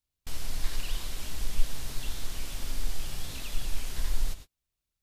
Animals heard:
Red-eyed Vireo